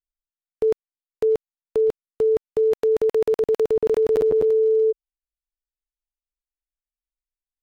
A beeping noise, with long pauses in between beeps at first, then shorter and shorter until a continuous beep... could be used like a timebomb i guess
time, beeping, timebomb, bomb, beep, beeps